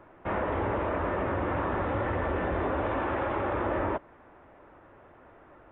15-10 Take-off
This is covers the very end of scene 3 (the take-off scene from Manchester) of Ladies Down Under by Amanda Whittington. These are best used with one of the professional cueing systems.
Passenger-aircraft-engine-take-off, aircraft-taking-off